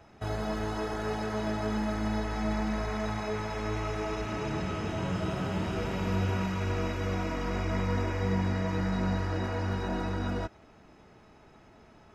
Epic music created for various purposes. Created with a synthesizer, recorded with MagiX studio and edited with audacity.